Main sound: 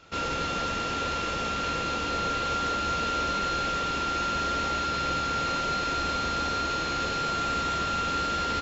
pump